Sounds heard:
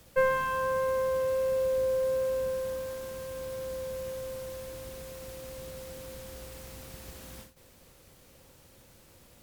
piano, keyboard (musical), musical instrument, music